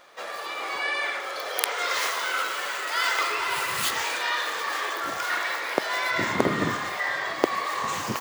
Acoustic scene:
residential area